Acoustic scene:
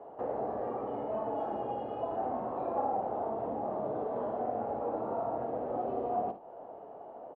crowded indoor